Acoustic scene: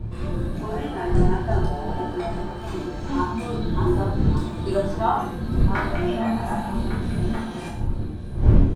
restaurant